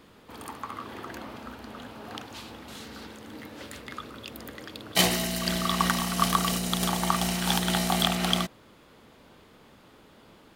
An automatic pod-style coffee maker. The machine sounds are loud and jarring. You can also hear some coffee pouring into a cup, the water filling and the machine spewing out the coffee pod.
Recorded on a Samsung Galaxy S3